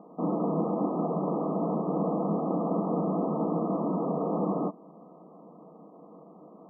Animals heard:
Common Raven